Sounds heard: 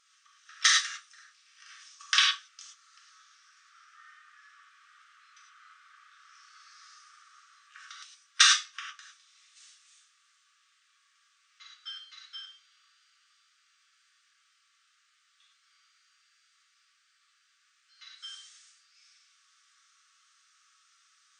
bell ringing, window open close